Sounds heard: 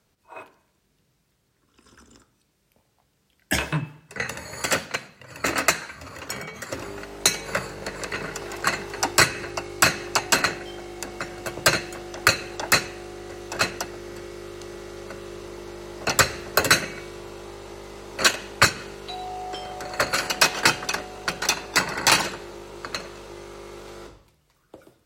bell ringing, coffee machine, cutlery dishes